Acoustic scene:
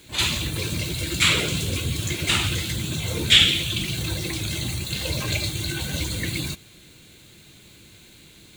park